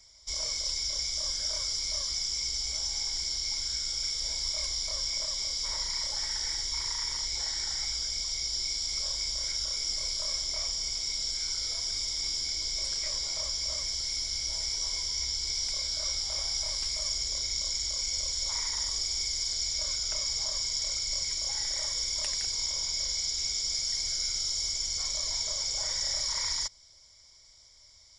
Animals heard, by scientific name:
Boana albopunctata, Boana lundii